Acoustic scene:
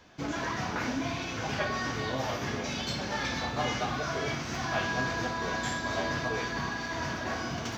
crowded indoor